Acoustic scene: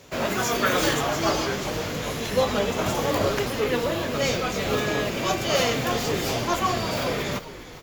crowded indoor